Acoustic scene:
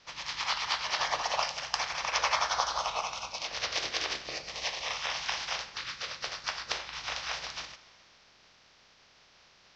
restroom